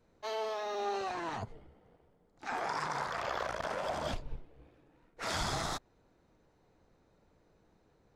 Large monster breathing, growls and screeches
Noises I made with my mouth into a Superflux PRO-268A and then heavily processed using compression, multitracking and messing around with formants and pitch.
The first 30 seconds or so are breathing noises, the final minute or so is screeches, the middle is growling.
At some point in the future I'll cut these files up into smaller pieces and remove irrelevant parts.
beast, breathing, creature, demon, growl, monster, processed, roar, screech, vocal